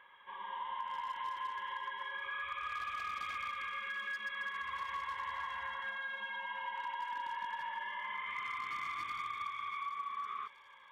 This is my ghost opera sound it is perfect for a movie that is haunted.